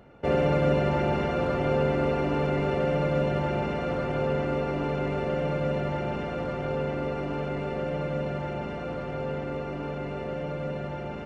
The Ancient Manuscripts
This is a short stab of music that I think sounds a bit like the shimmering strings often found at the edges of an Elder Scrolls background theme. I would try to compose more but I don't have that kind of talent of really know what I'm doing.
ambience, atmosphere, atmospheric, background, drama, Elder-Scrolls, film, game, game-music, incidental-music, moody, Morrowind, music, Oblivion, roleplaying, rpg, Skyrim, theme, videogame